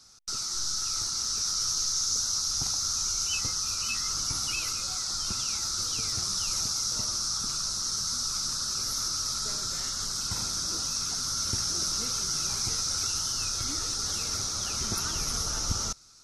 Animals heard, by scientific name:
Magicicada cassini